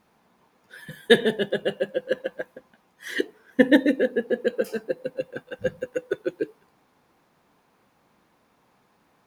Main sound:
laughter